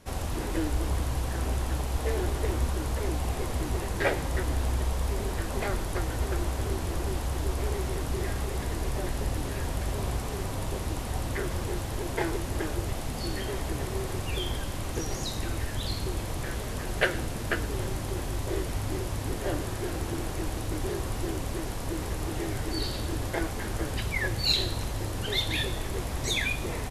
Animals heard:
Gray Catbird